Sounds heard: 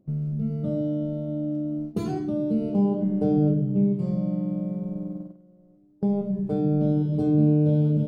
guitar, plucked string instrument, musical instrument, music